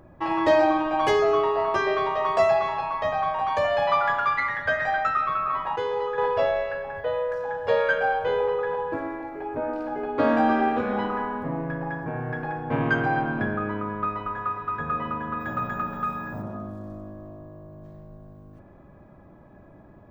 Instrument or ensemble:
solo piano